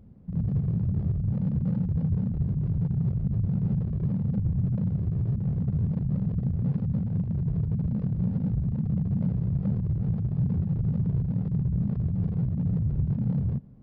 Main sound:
airplane